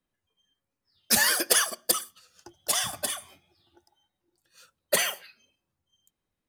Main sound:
cough